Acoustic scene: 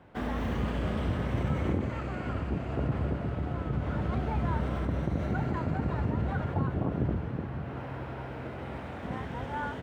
street